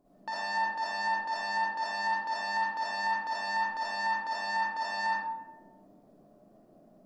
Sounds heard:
alarm